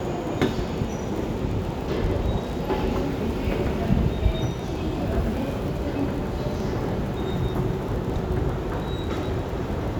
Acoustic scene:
subway station